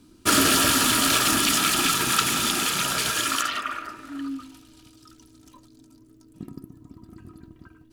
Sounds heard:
toilet flush, gurgling, domestic sounds and home sounds, water